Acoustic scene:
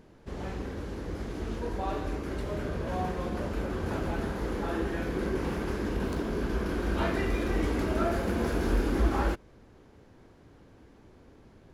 subway station